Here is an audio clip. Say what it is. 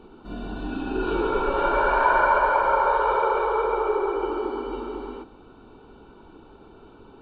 A scary monster I made in Audacity out of my own voice.